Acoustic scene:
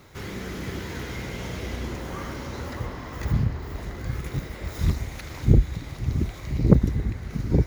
residential area